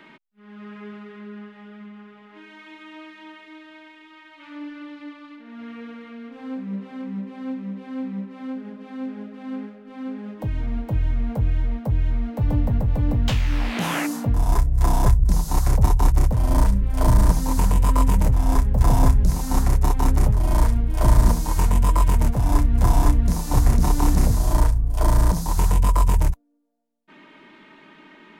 Official Here We Rise Sound Track
This is the official soundtrack used in the game trailer for my game Here We Rise, which you can find a link to bellow:
Please be very supportive of this game :)